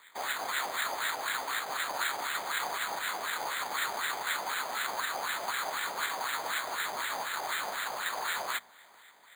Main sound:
pump